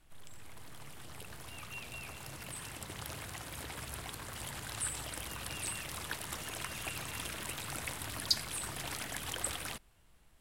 SpringCreekWBirdsApril20th2013
A wonderful spring day in the midwest woods resulted in this recording of a beautiful small creek, deep in the woods...enjoy...you will also hear various birds from time to time.
I used my H4N and its internal microphones.